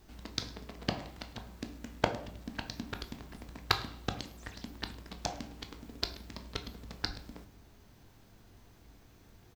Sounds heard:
hands